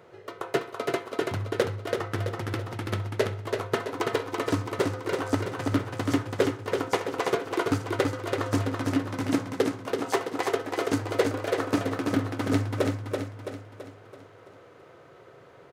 diffrent type of Percussion instrument of darbouka :
ayyoub/darij/fellahi/malfuf/masmudi-kibir/masmudi-sagir/rumba-.../Churchuna/Dabkkah/Daza/
dancer, arabic, eastern, insterment